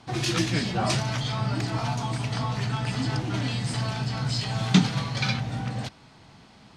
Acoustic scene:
restaurant